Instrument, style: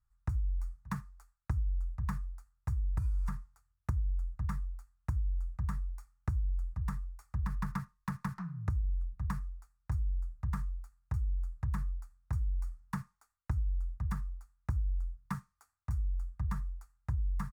drum kit, rock